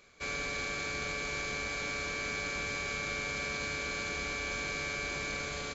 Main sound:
pump